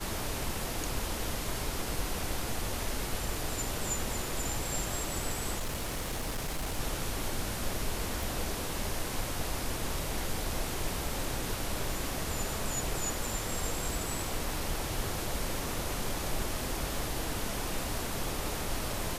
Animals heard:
Golden-crowned Kinglet